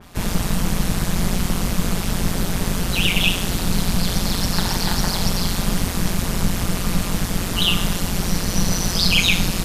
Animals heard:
Black-throated Green Warbler, Ovenbird, Red-eyed Vireo, Yellow-bellied Sapsucker